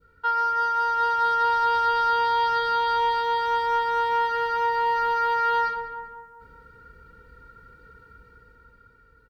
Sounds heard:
wind instrument and woodwind instrument, musical instrument, music